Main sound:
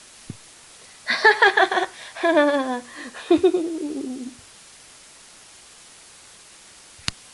laughter